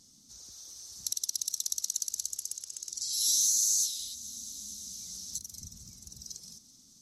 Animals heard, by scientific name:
Magicicada cassini